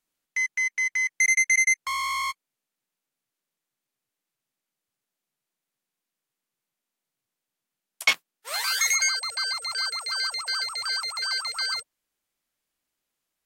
Attempt to recreate from scratch several sounds of the Dragon Ball scouter (rastreador).
00.00- Pressing scouter Button (They also appear throughout the entire audio)
00.02- Scouter starting up
00.08- Setting the Scouter before scaning someone
00.13- First Scan
00.30- Second Scan
00.39- Third Scan
00.52- Scouter locating the origing of a Power source
00.58- The Scouter notify the user about an approaching power that it has just detected
01.01- Fourth scan + overdrive because of too much power level + it explodes